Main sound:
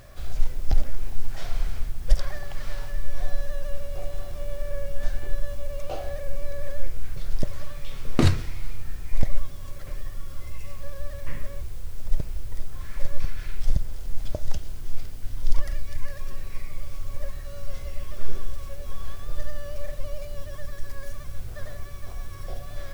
mosquito